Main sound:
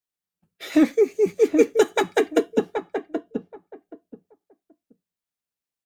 laughter